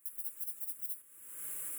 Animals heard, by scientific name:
Tettigonia viridissima